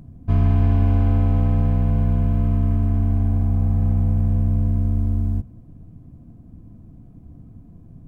Cymbal Drone Close-Mic 2
Beautiful metallic textures made by recording the sustain sound of a cymbal after it has been it. Recorded in XY-Stereo with Rode NT4 and Zoom H4 Handy Recorder.
alloy, ambient, close-mic, crash, cymbal, disharmonics, drone, drum, drums, hit, iron, metal, metallic, ride, rumbling, stereo